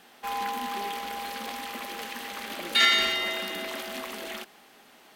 Fountain in front of the town hall of the small town Schiltach in the Black Forest region of southern German. Striking of the town hall clock, people talking at the restaurant terrace in the background. OKM binaurals with preamp into Marantz PMD751.